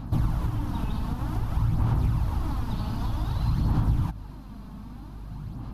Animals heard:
Red-eyed Vireo